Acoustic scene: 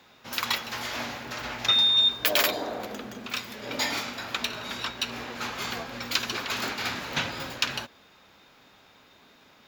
restaurant